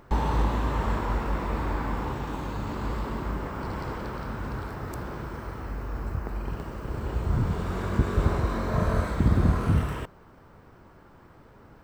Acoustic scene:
street